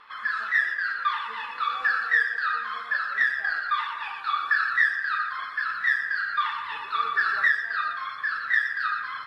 alarm sklep
18.12.09: about 18.00; Poznan (Poland), Wilda district. the burglar alarm in the butcher's shop on Górna Wilda street. Reecording from the balcony exactly in the front of that butcher's shop.